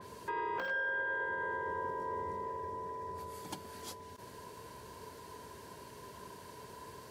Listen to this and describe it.
horror sound
A sound I created with a piano
ambience, creepy, demon, devil, drama, eerie, evil, fear, fearful, ghost, ghostly, gothic, Halloween, haunted, hell, horror, nightmare, paranormal, phantom, scary, sign, sinister, spooky, thriller